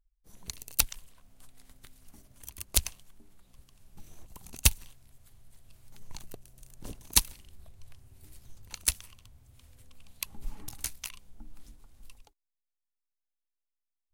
1. Cutting a bush with scissors
Dry bush, garden scissors, outside, close
Pansk, Czech